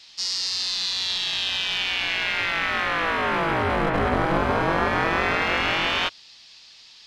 Electronic pulses phase in and out, re-verb and increase in pitch and volume. Sounds like a UFO or space effect. Generated with Sound Forge 7 FM Synth